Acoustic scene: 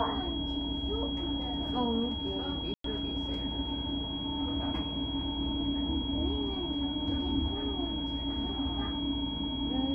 subway